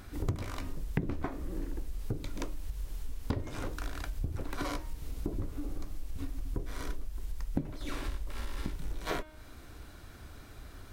18 Footsteps on wood; present; near; second floor
Footsteps on wood; present; near; second floor
squeaky